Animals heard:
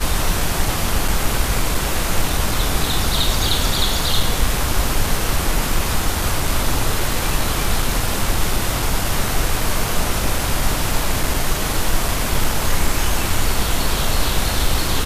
Black-throated Green Warbler, Blackburnian Warbler, Ovenbird